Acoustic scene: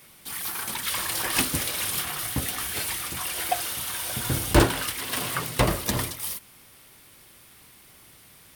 kitchen